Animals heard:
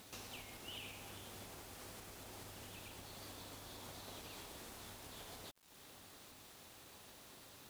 Chestnut-sided Warbler, Ovenbird, Red-eyed Vireo, Scarlet Tanager